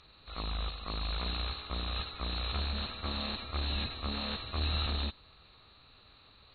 90 Nuclear Atomik Pad 02
standard lofi hiphop pad